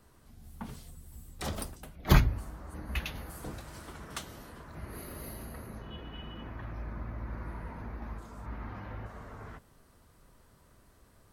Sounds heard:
footsteps, window open close